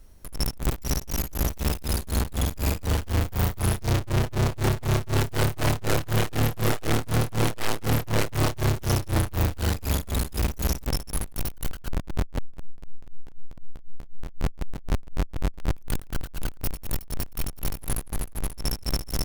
There's been a breach in the hackframe. Prepare to launch diagnostic security mi55iles.
machine, abstract, breach, electronic, glitchmachine, droid, distorted, hack, click, crunchy